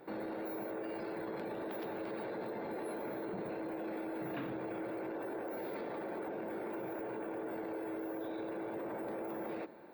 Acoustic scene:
bus